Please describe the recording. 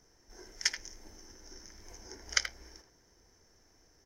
The cracking of a vinyl.
Recorded with an Alctron T 51 ST.
{"fr":"Grésillements vinyle 1","desc":"Les grésillements d'un vinyle.","tags":"musique vinyle gresillement retro"}